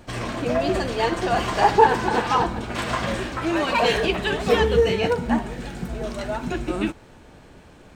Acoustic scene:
crowded indoor